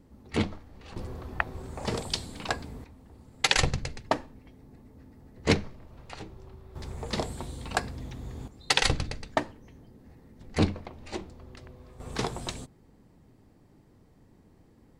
glass-door
The sound features a glass front door of a suburban home is opening and closing. The opening of the door needed more gain – which was added in Pro Tools.
door-close, door-open, glass